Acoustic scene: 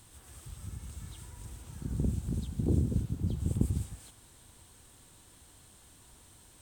park